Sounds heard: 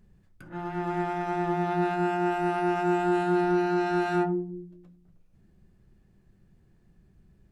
bowed string instrument, musical instrument, music